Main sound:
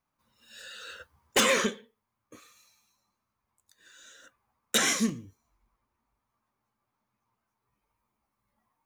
sneeze